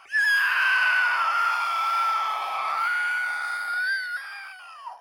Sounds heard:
screaming, human voice